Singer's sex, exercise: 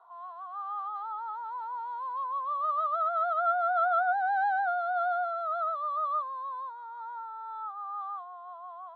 female, scales